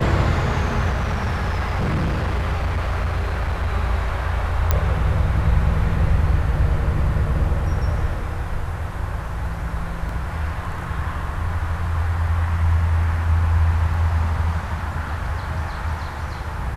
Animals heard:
Ovenbird